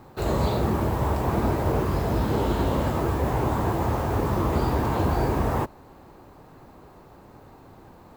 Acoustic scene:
park